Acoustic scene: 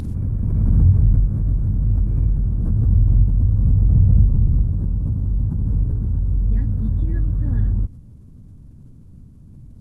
car